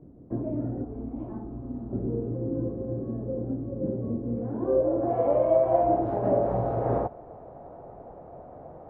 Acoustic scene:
cafe